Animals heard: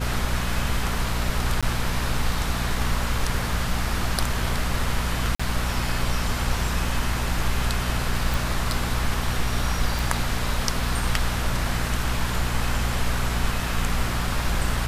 Black-throated Blue Warbler, Black-throated Green Warbler, Eastern Chipmunk